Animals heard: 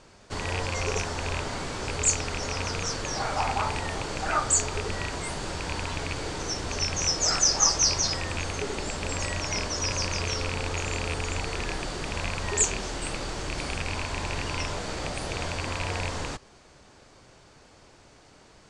Slate-throated Redstart